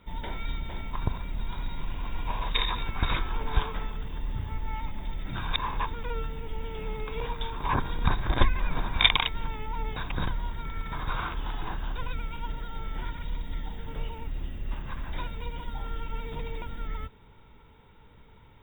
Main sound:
mosquito